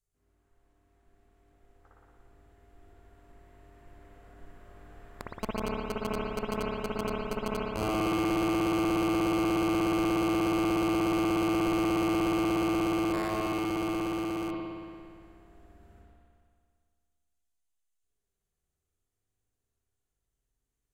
cell phone interference with speaker
The sound of and interference between a phona and a speaker.
phone, interference, UPF-CS13, campus-upf, speaker